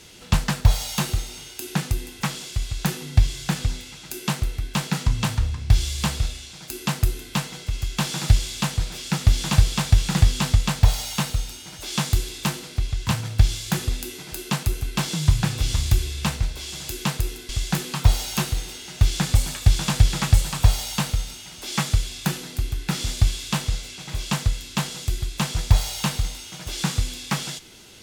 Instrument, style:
drum kit, afrobeat